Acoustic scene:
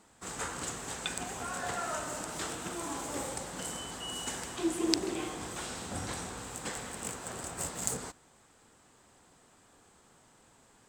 subway station